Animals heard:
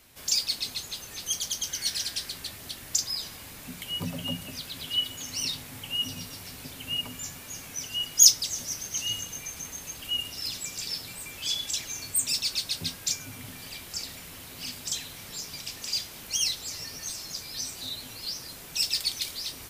Red-faced Crombec, Speckled Mousebird